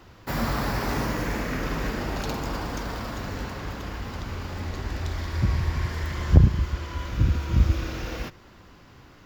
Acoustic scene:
street